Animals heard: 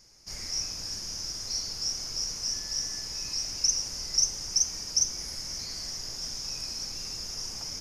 Gray Antbird, Hauxwell's Thrush, Spot-winged Antshrike